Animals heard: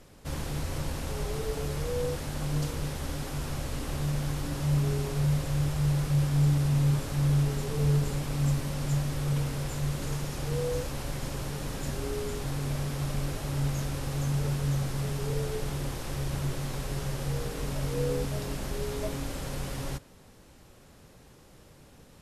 White-tipped Dove